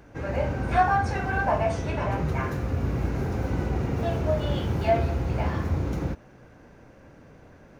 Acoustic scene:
subway